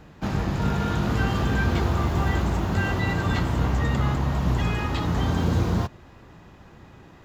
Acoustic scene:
street